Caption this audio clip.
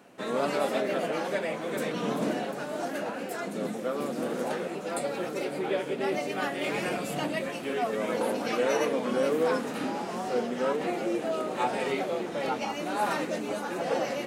20120121 outdoor drinking ambiance
People drink outdoor and talk, no music. PCM M10 recorder with internal mics. Recorded at Alameda de Hercules, Seville (S Spain)
ambiance, bar, drinking, field-recording, party, seville, spain, spanish, talk